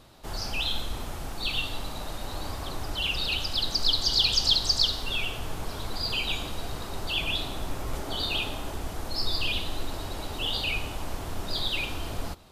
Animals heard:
Dark-eyed Junco, Ovenbird, Red-eyed Vireo